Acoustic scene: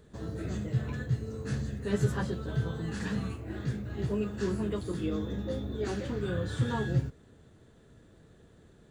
cafe